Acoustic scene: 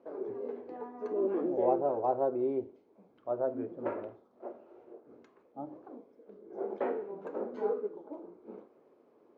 restaurant